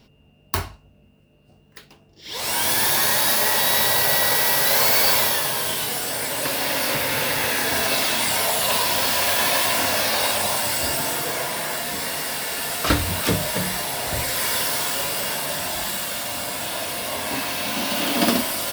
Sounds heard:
door open close, light switch, vacuum cleaner